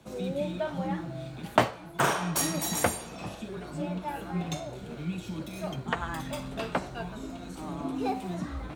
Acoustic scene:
crowded indoor